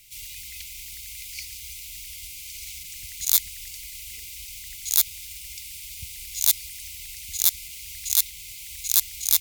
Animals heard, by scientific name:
Tessellana tessellata